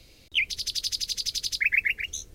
Bird Cherp 43
Bird, Field-Recording, Foley